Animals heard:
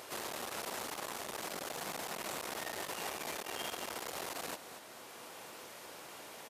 Hermit Thrush